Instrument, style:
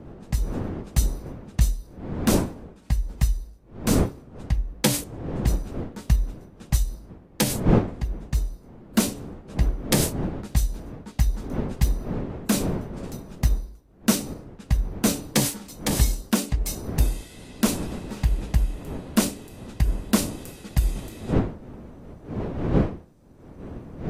drum kit, hiphop